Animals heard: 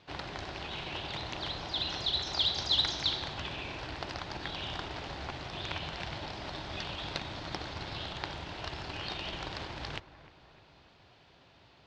Ovenbird, Red-eyed Vireo